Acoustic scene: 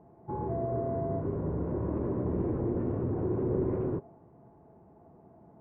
bus